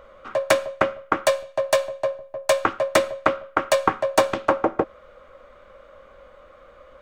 DM 98 707roomy prc
Vintage drum machine patterns
Beat, Drum, DrumLoop, Drums, Electric, Electro, Electronic, House, IDM, Loop, Machine, Retro, Trap, Vintage